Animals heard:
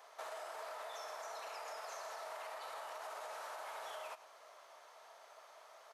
Gray Catbird